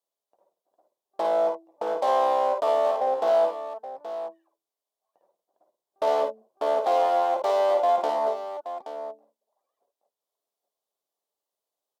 slightly distorted blues guitar 12 bar